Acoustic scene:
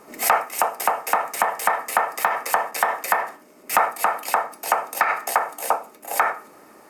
kitchen